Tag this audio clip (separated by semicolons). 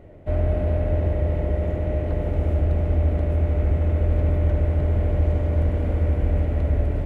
digging; gears; transport; cabin; truck; transportation; inside; volvo; sand; loader; lorry